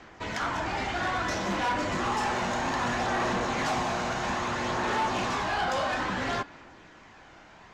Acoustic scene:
crowded indoor